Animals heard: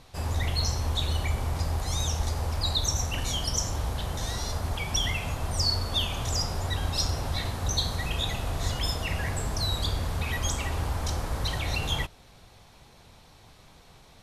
Gray Catbird